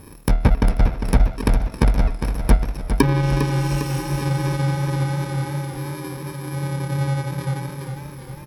"Noir" Reel by Hainbach
Created by Hainbach aka Stefan Paul Goetsch, formatted for use in the Make Noise soundhack Morphagene.
"I call it Noir, since it is has a vibe of film noir to it. I made this with scoring for picture or theatre in mind, recording piano, percussion, synths on a Telefunken M15 and Nagra III and playing that back on half speed. All music is harmonically related, so it should not grind too much when switching apruptly. I left some space for new splices in the end, as I feel that makes it more playable."